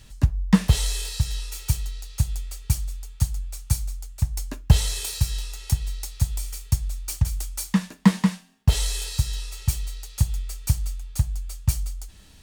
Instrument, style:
drum kit, rock